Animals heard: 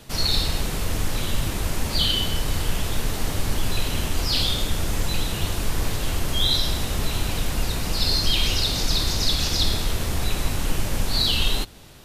Blue-headed Vireo, Eastern Wood pewee, Ovenbird